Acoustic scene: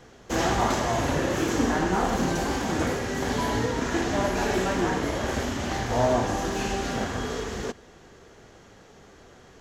subway station